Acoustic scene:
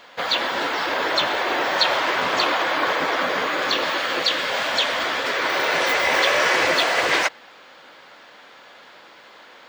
park